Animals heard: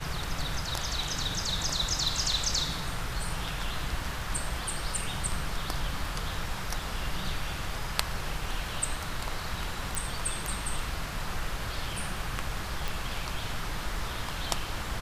Ovenbird, Red-eyed Vireo, Unknown